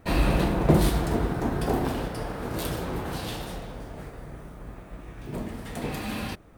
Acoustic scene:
elevator